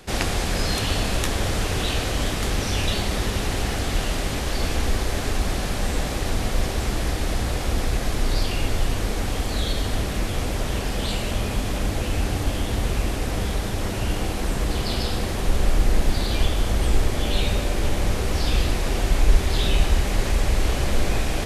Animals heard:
Red-eyed Vireo